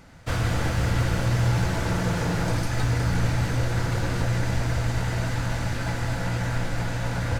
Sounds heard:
engine